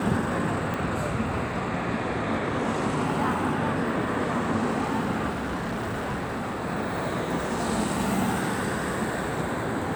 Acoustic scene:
street